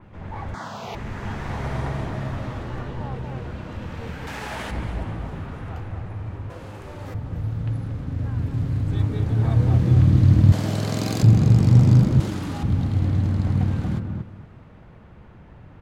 Road Traffic in Rome
Zoom h4n stereo recording of a moderately peaceful central square in Rome, Italy on a sunday morning. Good capture of a motorcycle passing by as well as voices and cars.
Traffic, Rome, Street, Italy, Field-recording, Passing, Road, Voices, Motorcycle, City